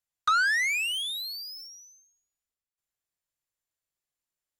EH CRASH DRUM77
electro harmonix crash drum
crash, drum, electro, harmonix